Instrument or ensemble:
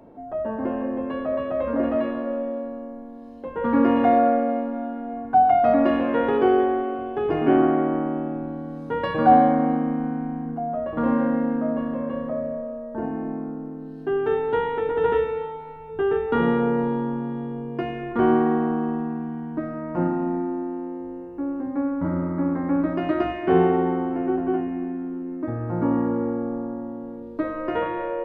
solo piano